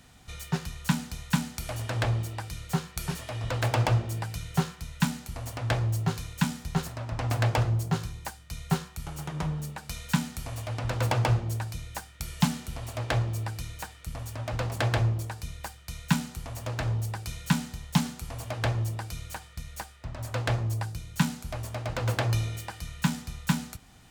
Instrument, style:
drum kit, latin